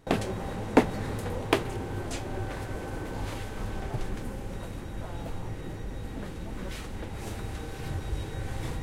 2022 trainstation atmopheric+steps staircase 001
walking the steps in an train
field-recording, foot, foot-steps, rail, stair, staircase, steps, train